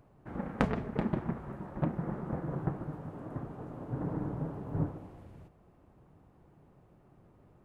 Caused by a close strike of lightning. The beginning is intense, with loud cracking, but the rumble drops off quickly. There is a tiny bit of rain noise in the background, but it is relatively quiet due to the loudness of the strike.
The lightning struck the ground roughly 1600 - 1700 metres away, or 1 mile away (deduced from the time taken for the sound to travel).
Recorded with a H4n Pro 05/09/2020
Edited in Audacity 05/09/2020
clap, crack, field-recording, lightning, rain, storm, thunder, thunderclap, thunderstorm, weather